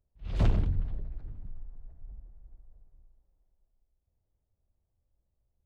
Cinematic Woosh SFX-014
Cinematic Woosh effect,is perfect for cinematic uses,video games.
Effects recorded from the field.
Recording gear-Zoom h6 and Microphone - RØDE NTG5
REAPER DAW - audio processing
sweep, stinger, hit, sound, riser, deep, trailer, logo, effect, tension, industrial, indent, reveal, swoosh, impact, boom, movement, sub, game, metal, gameplay, cinematic, thud, implosion, transition, video, explosion, bass